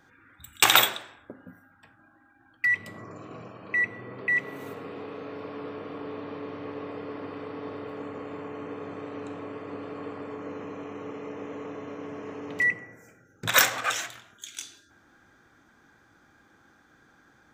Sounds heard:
keychain, microwave